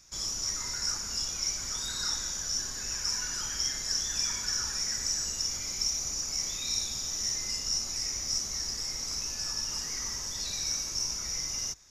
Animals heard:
Buff-throated Woodcreeper, Hauxwell's Thrush, Piratic Flycatcher, Thrush-like Wren